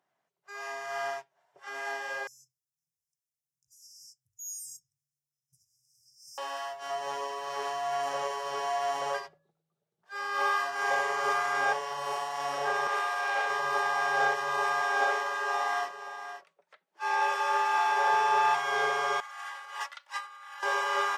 Hurdy Gurdy Textures 01
Free hurdy-gurdy playing with no specific tuning or melody in mind. Tuning peg and some other noises also recorded.